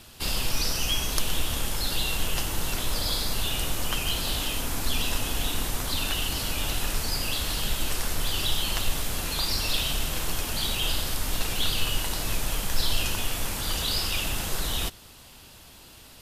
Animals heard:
Northern Parula, Red-eyed Vireo